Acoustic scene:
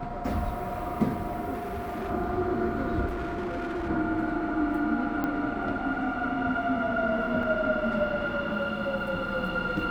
subway